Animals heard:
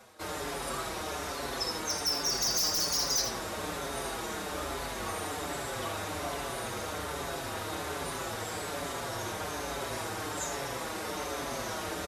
Slate-throated Redstart